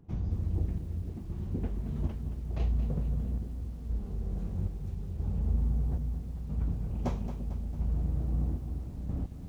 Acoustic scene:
bus